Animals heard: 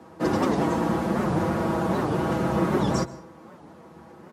Rufous-capped Warbler